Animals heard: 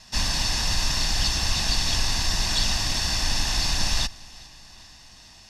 House Finch